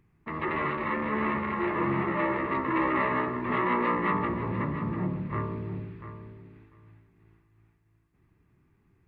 making love to my guitar
nails and strings...